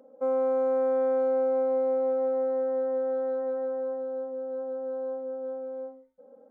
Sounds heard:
wind instrument and woodwind instrument, musical instrument, music